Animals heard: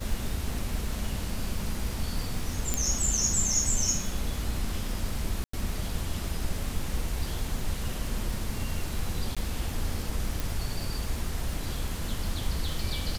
Black-and-white Warbler, Black-throated Green Warbler, Hermit Thrush, Ovenbird, Red-eyed Vireo, Yellow-bellied Flycatcher